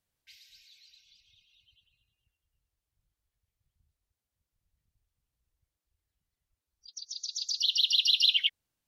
A mono field recording of a finch singing. You can hear some other finches in the background.
bird, finch